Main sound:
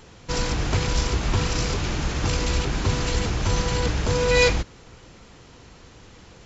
slide rail